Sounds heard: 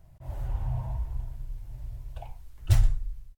sliding door, slam, door, domestic sounds and home sounds